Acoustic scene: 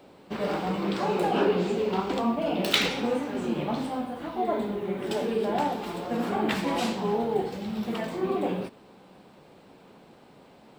crowded indoor